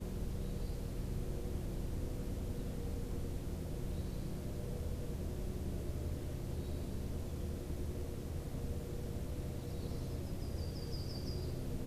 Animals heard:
Hermit Thrush, Magnolia Warbler, Yellow-rumped Warbler